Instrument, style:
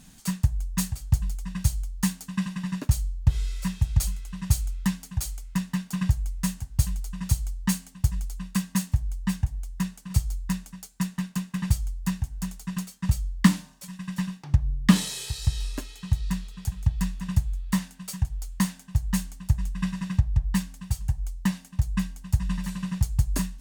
drum kit, dance